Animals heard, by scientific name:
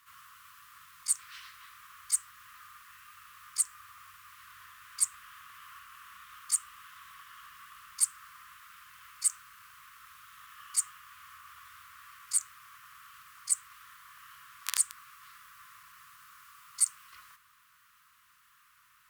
Eupholidoptera megastyla